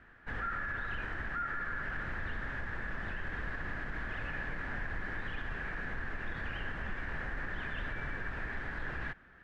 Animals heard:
American Crow, Ovenbird, Red-eyed Vireo